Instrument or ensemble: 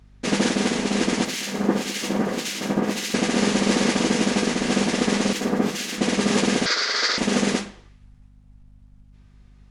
snare drum